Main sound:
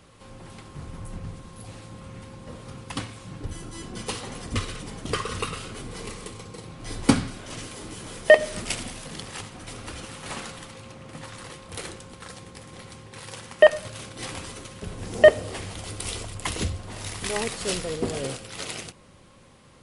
alarm